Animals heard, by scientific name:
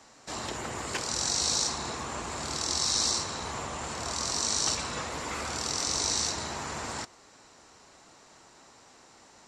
Neotibicen robinsonianus